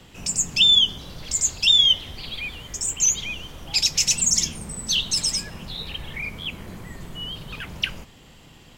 140809 FrybgWb CompostHeap Evening R
A summer evening in a vineyard by the German town of Freyburg on Unstrut.
The recording abounds with natural background noises (wind in trees, birds, insects).
The recorder is located next to a compost heap at the bottom of the vineyard, facing across the valley below.
These are the REAR channels of a 4ch surround recording.
Recording conducted with a Zoom H2, mic's set to 120° dispersion.
summer, field-recording, nature, ambiance, atmosphere, rural, Unstrut, ambient, Freyburg, 4ch, vineyard, surround